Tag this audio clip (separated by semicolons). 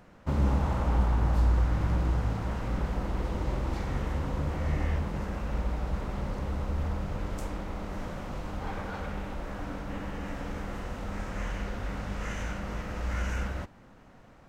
birds; field-recording; ambience; city; crow; bird; atmosphere; crows; raven